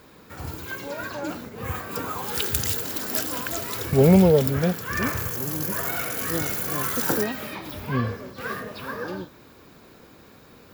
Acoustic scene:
residential area